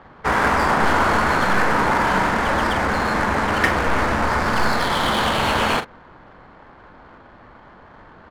garden nero 6 channel
Recorded with Zoom H2 at 7:30 am. Near street-noice with several birds
6channel, garden